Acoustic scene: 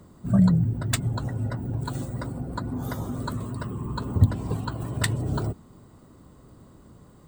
car